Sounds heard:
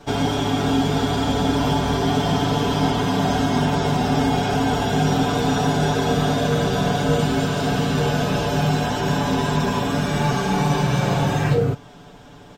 toilet flushing